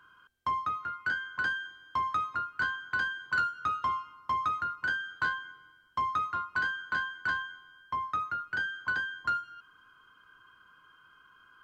Piano Jazz Fill
jazz, music, piano